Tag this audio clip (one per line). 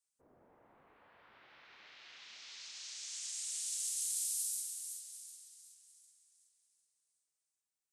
Sweep
Raiser
Build-Up-Noise